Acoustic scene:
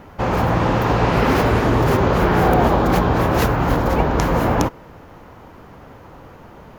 street